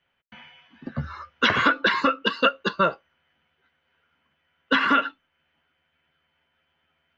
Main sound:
cough